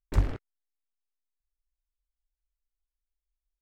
Kick drum. Original source was the flapping wings of a jumping cricket.
kick, kick-drum, cricket